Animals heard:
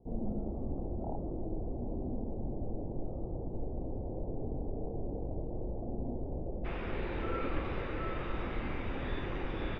Buckley's Forest-Falcon